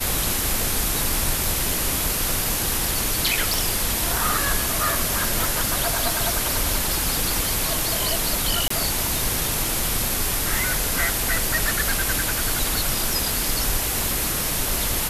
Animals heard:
Erckel's Francolin, Hawaii Amakihi